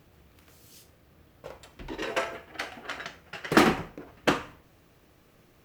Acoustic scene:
kitchen